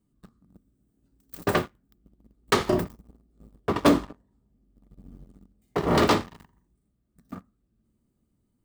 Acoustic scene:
kitchen